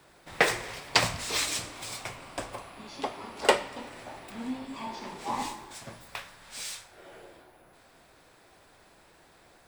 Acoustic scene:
elevator